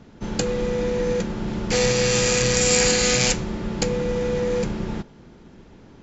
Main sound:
slide rail